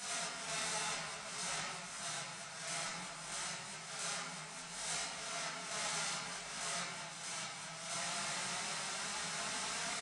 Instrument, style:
drum kit, rock